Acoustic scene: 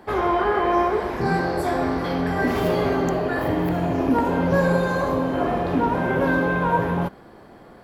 crowded indoor